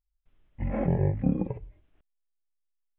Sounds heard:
growling, animal